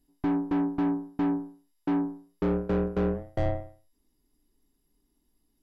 bassdrum line done with a mam adx-1. played by a midisequence by a mam sq-16. pitched sound
mam, ax-1, bassdrum